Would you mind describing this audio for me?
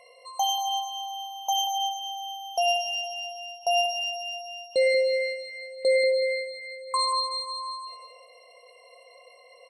Part of the Beta loopset, a set of complementary synth loops. It is:
* In the key of G mixolydian, following the chord progression G7sus4 Fsus2.
110bpm, synth